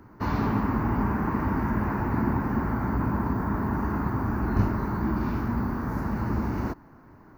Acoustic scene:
street